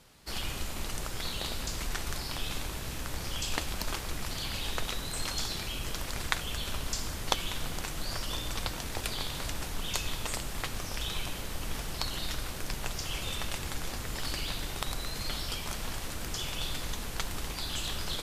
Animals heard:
Eastern Wood pewee, Ovenbird, Red-eyed Vireo